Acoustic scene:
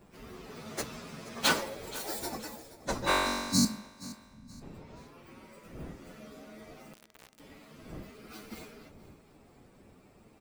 kitchen